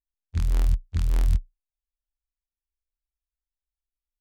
distorted-neuro-electro-bassE
i've synthesized it with dope mono synth SUGAR BYTES CYCLOP. it's simple filtered sound, but the distortion is stylish. process further !
thump, distorted, dnb, dubstep, synth, electro, tension, synthesizer, neuro, electrical, powerful, voltage, bass, techno, filtered, dirty